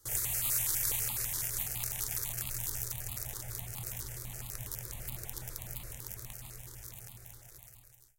White Noise Intro
Some sounds I picked up from my new katana sleeves using a Sony ux560f recorder.
UX560F, intro, katana, sleeves, ICD, white-noise, cards, sony